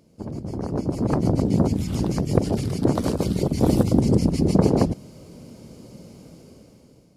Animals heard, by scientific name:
Cicada orni